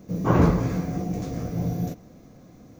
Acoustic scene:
elevator